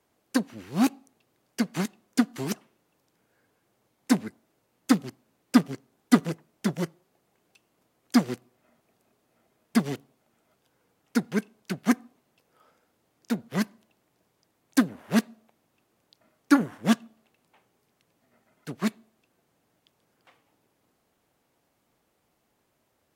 Some mediocre DJ scratch SFX - all done with my vocals, no processing.